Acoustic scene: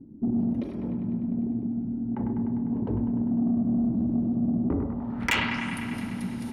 kitchen